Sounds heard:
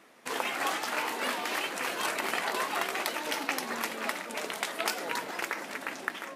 applause, cheering, human group actions